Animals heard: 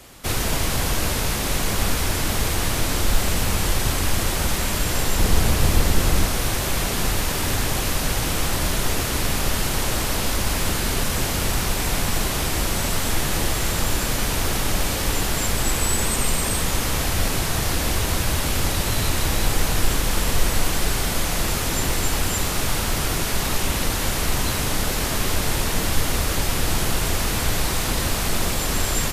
Golden-crowned Kinglet, Mountain Chickadee